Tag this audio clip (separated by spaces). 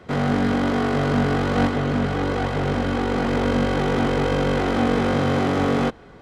White-Noise Noise alien-sound-effects Future fx Futuristic Guitar-Pedals Sound-Effects Alien effects